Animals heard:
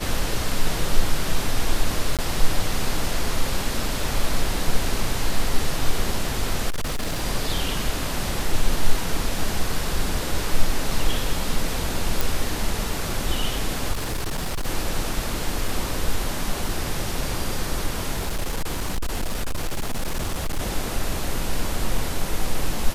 Black-throated Green Warbler, Red-eyed Vireo